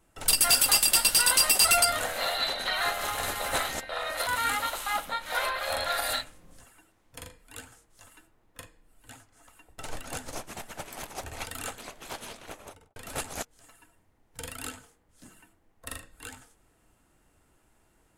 SoundScape GPSUK Shania,Esel,Brian 5W
galliard, soundscape